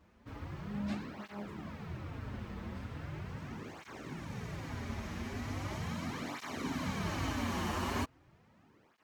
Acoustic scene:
street